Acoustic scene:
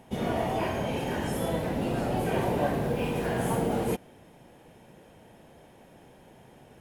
subway station